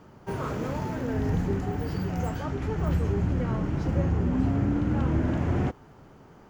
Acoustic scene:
bus